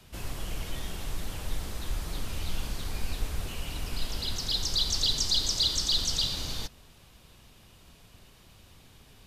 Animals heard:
Ovenbird, Red-eyed Vireo